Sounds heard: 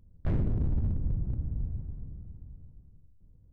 boom, explosion